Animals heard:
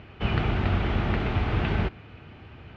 American Robin